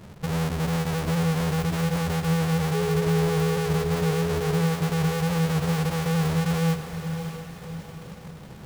guitar open E Paulstretch
This is a recording of an low open E string on an acoustic guitar that has been paulstretched. I think it sounds really cool.
acoustic, E, guitar, moose-with-a-mic, paulstretch